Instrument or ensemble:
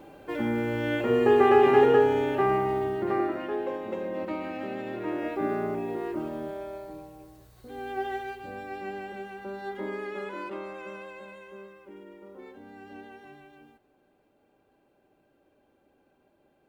accompanied violin